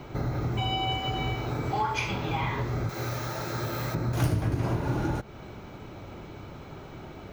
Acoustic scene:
elevator